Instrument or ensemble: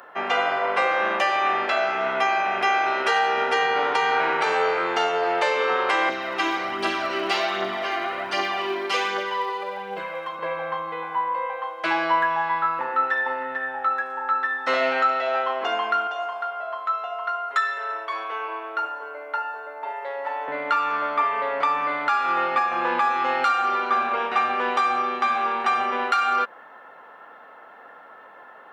solo piano